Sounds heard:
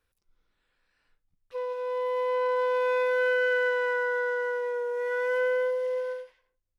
wind instrument and woodwind instrument, musical instrument, music